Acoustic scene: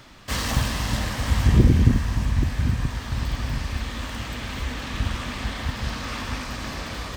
street